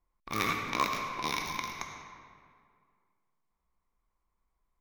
Clown Cackle
A creepy clown laugh inspired from Sweet Tooth from Twisted Metal. Source is my own voice. I tried to match this to the original inspiration with the cackle-like formants that Sweet Tooth's laugh has, which has been said to been from a sound library by a female sound designer working for SingleTrac.
laughter, cackle, evil, laugh